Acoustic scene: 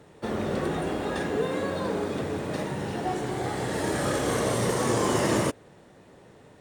street